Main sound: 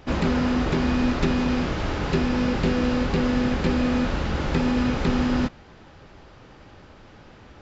slide rail